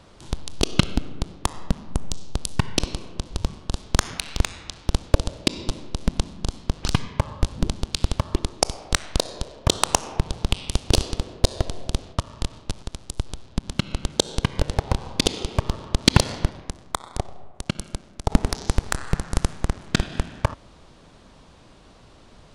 A series of synthesized sparks. From my Sparks sample pack.
electric, electro, electronic, glitch, noise, processed, spark, synth